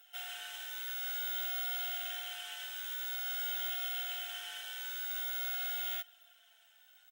A recording of an amstrad PC1512 SD start up.
computer, startup